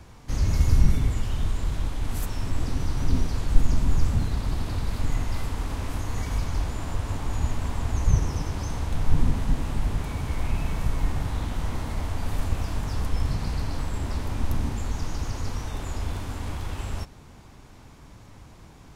Took a walk with my dog Jess at Dawsholm Park in Glasgow. She is a Sprocker Spaniel puppy and at time of recording she was just over 1 year old. She loves an adventure and to rummage about in the bushes. Most of these recordings are of the parks ambience and wildlife with birds tweeting and the like but you will hear her rummaging about on occasions and zooming past the mic. We were also walking in the rain and during a thunderstorm so you will hear rain, hail and the lovely rumblings of thunder.
All recordings made with a Tascam DR-05 at various locations throughout the park